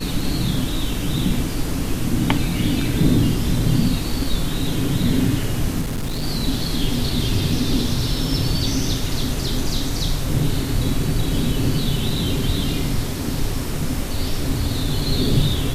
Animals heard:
Black-throated Green Warbler, Eastern Wood pewee, Ovenbird, Red-eyed Vireo, Veery